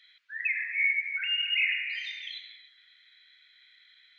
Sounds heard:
bird, wild animals, animal